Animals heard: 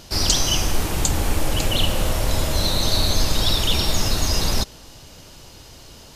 Black-throated Blue Warbler, Chestnut-sided Warbler, Eastern Chipmunk, Indigo Bunting, Red-eyed Vireo